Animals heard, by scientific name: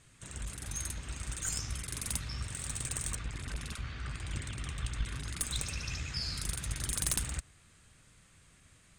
Platypedia minor